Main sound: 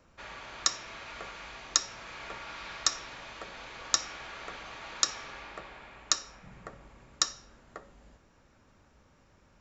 valve